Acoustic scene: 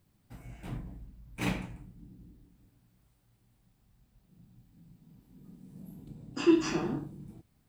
elevator